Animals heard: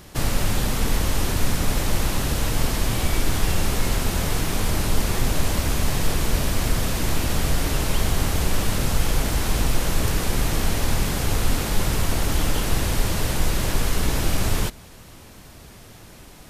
Red-eyed Vireo